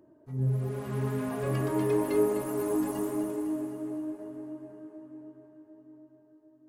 Magic 3.Glitter+Arrival
While making an ambient track simulating a fortune teller's caravan, I designed 3 sounds in Pro Tools by layering and editing presets within Ambience and Soft Pads. They add a bit of magical flare when the tarot card reader turns over a card.
This sound can be used for any kind of transition, item acquisition, quest accomplished, or other quick sound effect which needs a light, magical quality.